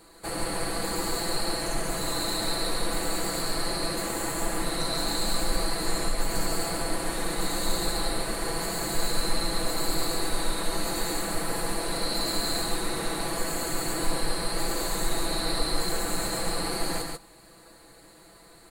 Rivers and crickets in Chinese town (Songpan)